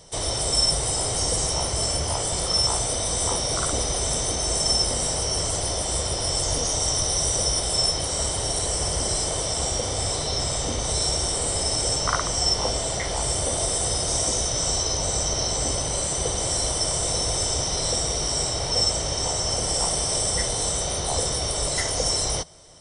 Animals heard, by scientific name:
Dendropsophus elegans, Phyllomedusa distincta